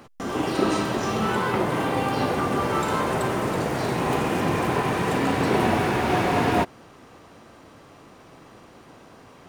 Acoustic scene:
subway station